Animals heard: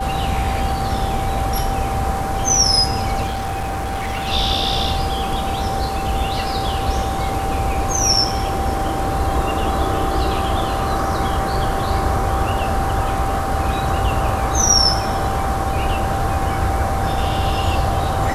Baltimore Oriole, Hairy Woodpecker, Red-winged Blackbird, Warbling Vireo